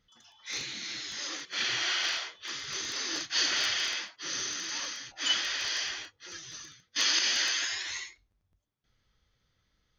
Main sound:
sniff